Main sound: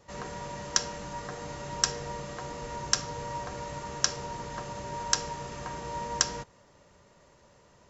valve